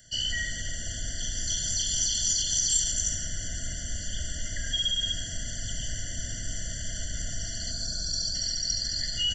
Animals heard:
Blackburnian Warbler, Ovenbird, Pine Warbler, Red-eyed Vireo, Wood Thrush